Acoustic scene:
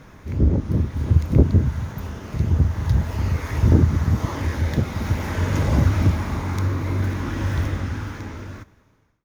residential area